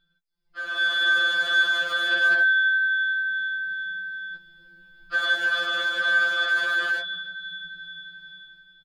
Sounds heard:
telephone, alarm